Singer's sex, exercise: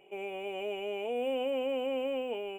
male, arpeggios